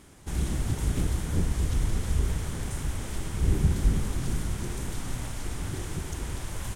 This is a pack of the very best recordings of thunder I made through April and May of this year. Many very loud and impressive thunder cracks, sometimes peaking the capabilities of my Tascam DR-03. Lots of good bass rumbles as well, and, as I always mention with such recordings, the actual file is much better quality than the preview, and be sure you have good speakers or headphones when you listen to them.
bass, thunder, pour, cats-and-dogs, rain, boom, deep, crack, loud, pitter-patter, lightning, rumble, splash, water